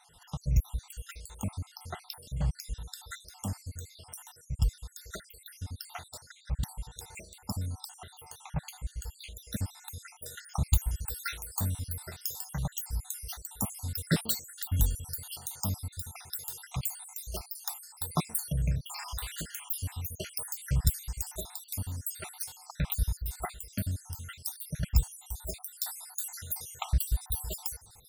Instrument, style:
drum kit, latin